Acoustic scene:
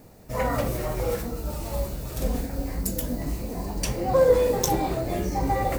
crowded indoor